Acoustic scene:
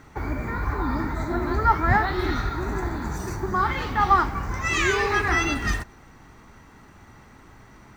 park